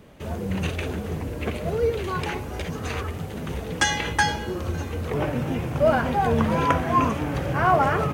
dec2016 Naiwasha Lake Slum ambient Kenya
Naiwasha Lake Slum ambient
Lake, Naiwasha